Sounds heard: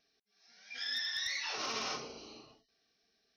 drill, power tool, tools